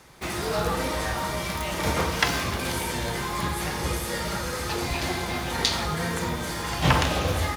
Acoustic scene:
cafe